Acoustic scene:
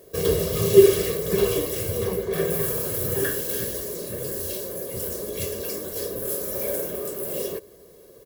restroom